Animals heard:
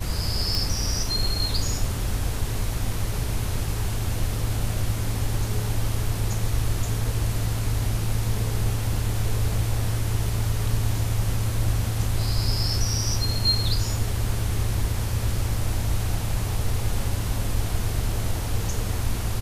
Black-throated Green Warbler